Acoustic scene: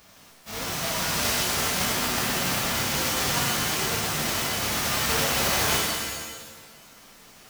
residential area